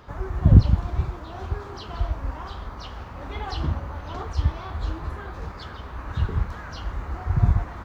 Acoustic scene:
park